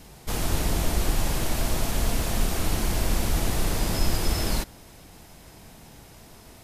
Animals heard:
Black-throated Green Warbler